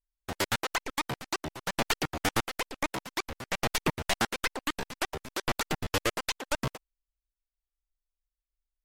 Arpio5 Synth Arpeggiator